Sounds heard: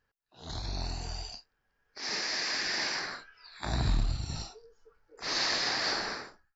breathing, respiratory sounds